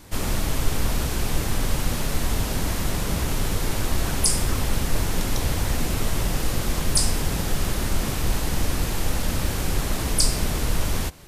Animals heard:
Eastern Chipmunk